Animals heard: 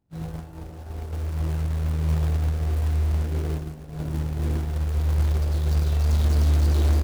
Ovenbird